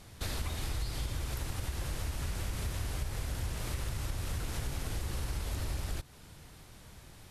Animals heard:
Common Yellowthroat